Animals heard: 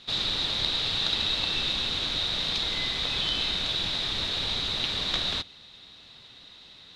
Hermit Thrush